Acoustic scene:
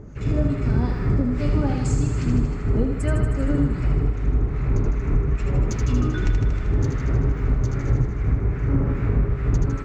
car